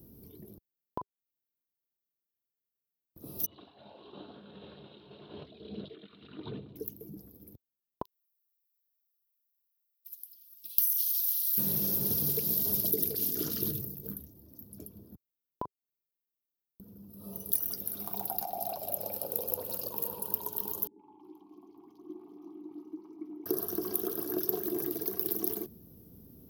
Filling cup up with water
catering, restraunt, stereo